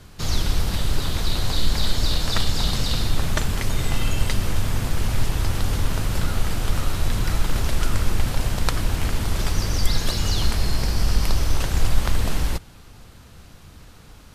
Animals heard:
American Crow, Black-throated Blue Warbler, Blackburnian Warbler, Chestnut-sided Warbler, Ovenbird, Wood Thrush